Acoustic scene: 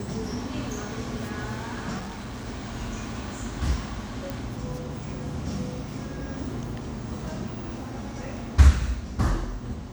cafe